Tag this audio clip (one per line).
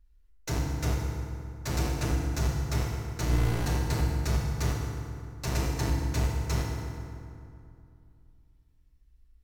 127
2000
bpm
c64
gate
korg
loop
ms
opera
sample
siel
sound
synth
synthie
trance
trancegate